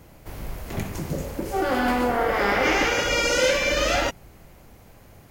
An old creaky which I opened and closed creakily.